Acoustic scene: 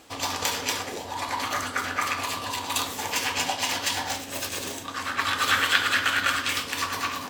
restroom